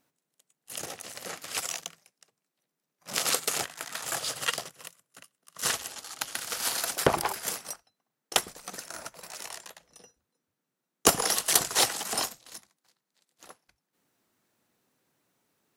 A brick is dropped 5ft into glass on a cement floor. The brick is then ground against the glass